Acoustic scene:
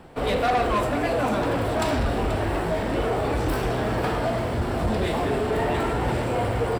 crowded indoor